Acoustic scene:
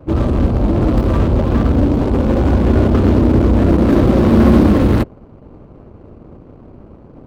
street